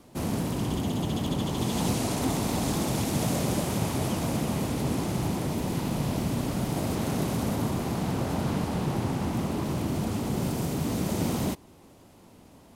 Indian Ocean - distant rumble
Recorded at Kenya, Mombasa, Shanzu Beach on a windy day in July 2012. Sound of waves in a medium strength breeze and occasional bird voices. XY stereo recording with mics placed around 100 meters from the water.
beach, breeze, coast, field-recording, ocean, rumble, sea, seaside, shore, water, wave, waves, wind